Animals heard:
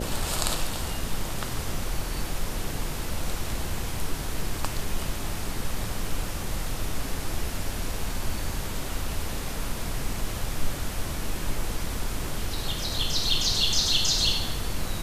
Black-throated Blue Warbler, Ovenbird